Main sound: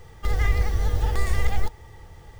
mosquito